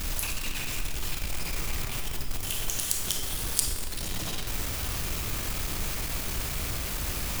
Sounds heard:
crack